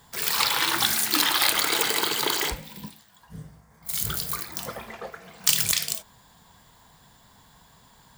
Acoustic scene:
restroom